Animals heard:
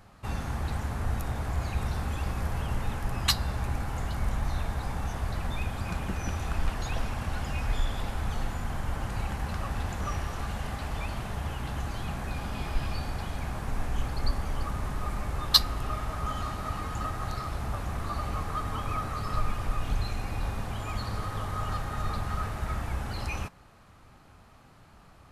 Canada Goose, Common Grackle, Northern Flicker, Red-winged Blackbird, Tufted Titmouse